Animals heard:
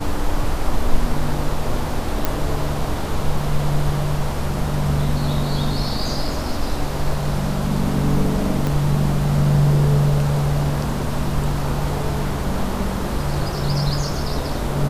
Black-throated Blue Warbler, Chestnut-sided Warbler